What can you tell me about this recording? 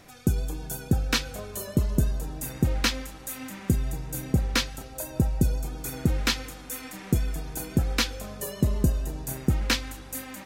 Hip hop beat made in FL Studio with stock sounds.
Produced and written by NolyaW
blitz, gulp, hip, hop, instrumental, NolyaW, rap